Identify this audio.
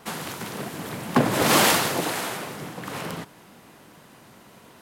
Boat waves 2
boat, ambience, sea, waves, field-recording